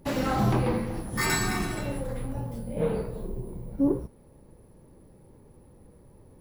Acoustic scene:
elevator